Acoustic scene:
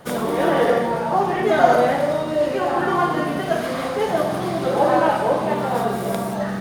crowded indoor